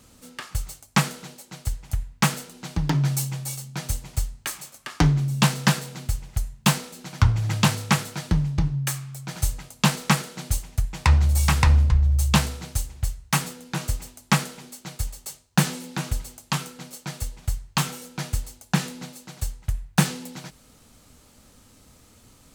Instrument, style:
drum kit, latin